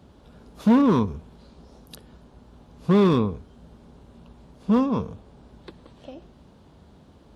hmm oh
A man saying "hmm!" with the sense of "Oh, I see!"